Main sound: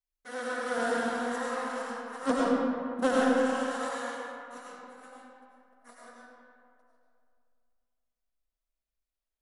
insect buzz